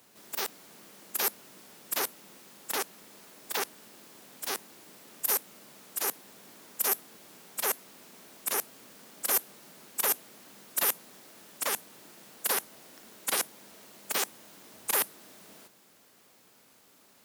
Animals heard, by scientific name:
Ephippiger ephippiger